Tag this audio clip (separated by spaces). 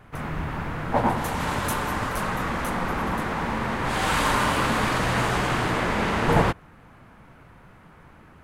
field-recording seoul traffic korea car